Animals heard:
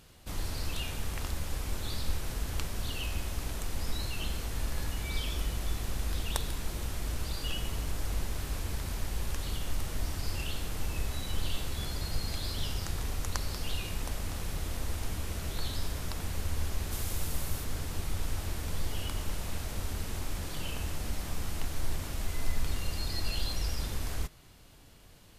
Hermit Thrush, Red-eyed Vireo, Yellow-rumped Warbler